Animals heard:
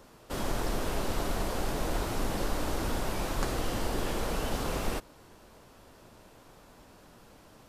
Hermit Thrush